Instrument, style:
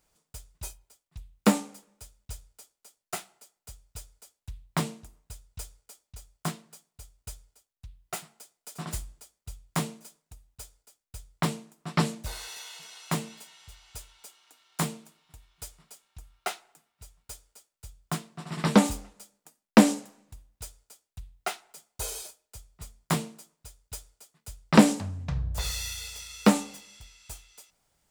drum kit, blues